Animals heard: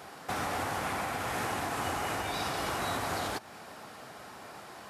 Ovenbird